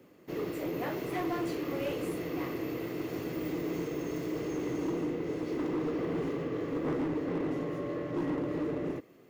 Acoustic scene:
subway